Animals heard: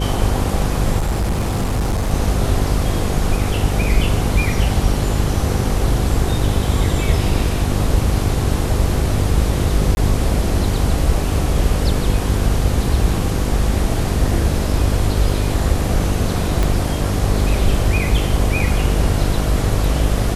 American Goldfinch, Blue Jay, unidentified bird